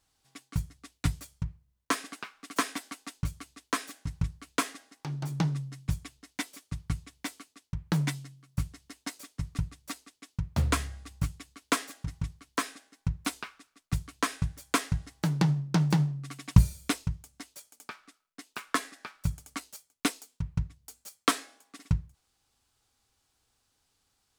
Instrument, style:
drum kit, rock